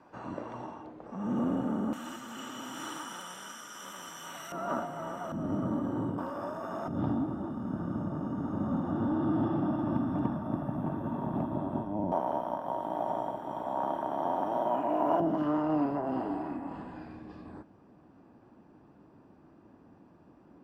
Sketch #1 Raw Audio
A collection of sounds I recorded and subsequently mixed together in a composition. Here they are in their raw, unprocessed form. They include:
--Continuous clicking from turning a removable screwdriver head
--Whispered breathing and grunting (recorded at a very high volume for intensity and boomy room tone)
--A metal trash can clanging
--A warbling falsetto climbing in pitch
--Faint taps
--A plastic pill bottle being shook and twisted
breathing, buzz, can, click, clink, falsetto, growl, metal, MTC500-M002-s13, plastic, ratchet, room, screw, trash, voice, wheezing